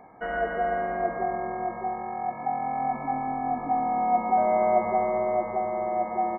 pure data improvisations (3)
estudos e divertimentos diversos ao pd.